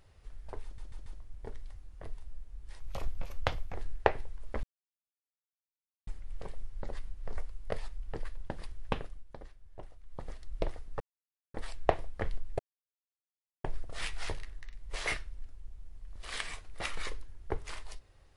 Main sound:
footsteps